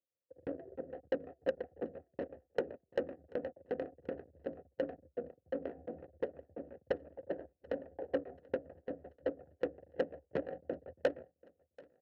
Sound recording in and around the house of S.
domestic, home, house-recording, indoor